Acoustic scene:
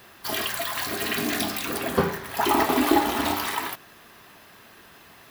restroom